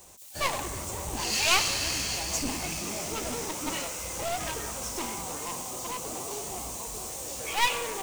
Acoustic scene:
park